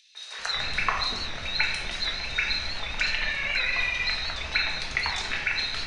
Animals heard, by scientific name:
Leptodactylus podicipinus, Physalaemus albonotatus